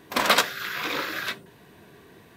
Disc drive open
DVD drive opening up without anything in the tray.
dvd, cd, open, disc